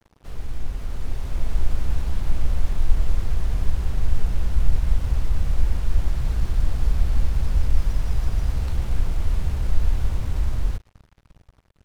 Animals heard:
Dark-eyed Junco, Yellow-rumped Warbler